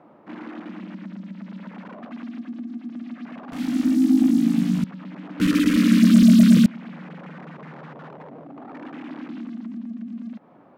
Created with AdSynDX freeware and processed with Cool Edit 96. Fuzz distortion effect applied. Stereo.